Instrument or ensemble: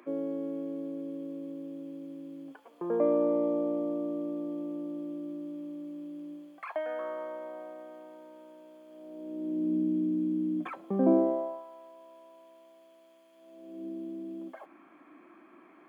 electric guitar